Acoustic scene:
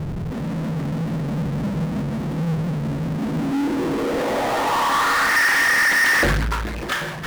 restroom